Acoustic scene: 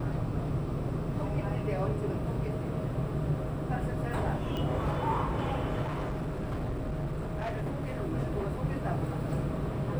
subway